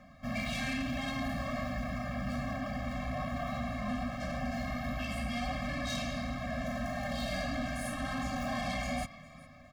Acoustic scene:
subway station